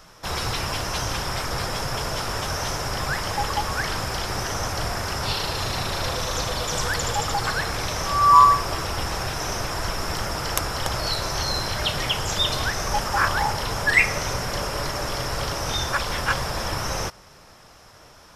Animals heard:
Brown-crowned Tchagra, Slate-colored Boubou, Tropical Boubou